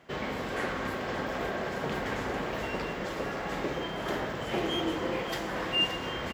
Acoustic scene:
subway station